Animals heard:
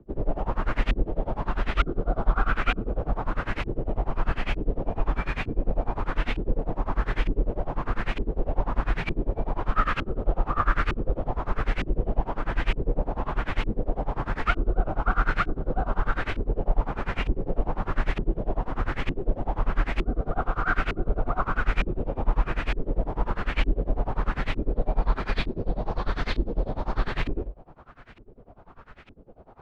American Crow, Ovenbird, Red-eyed Vireo, Tufted Titmouse